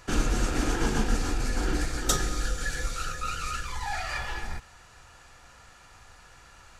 mono field recording made using a homemade mic
in a machine shop, sounds like filename--drill press on and off--nice drone